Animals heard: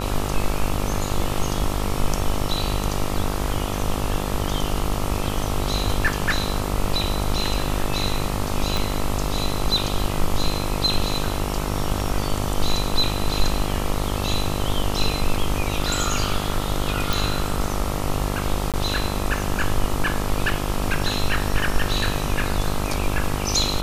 American Crow, American Robin, Black-capped Chickadee, Black-throated Green Warbler